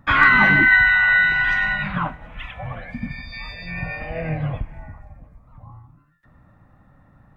Nightgaunt screams
I took an elk's mating calls and manipulated them to sound like a monster scream. I use this for Nightgaunts in our podcast Ballad of the Seven Dice.
abberation, horror, lovecraft, monster, nightgaunt, scream